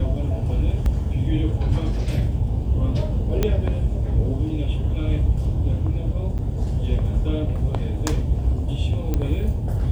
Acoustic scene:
crowded indoor